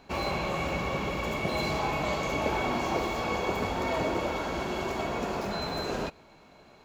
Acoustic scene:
subway station